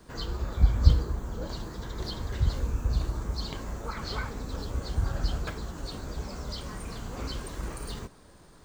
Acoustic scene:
park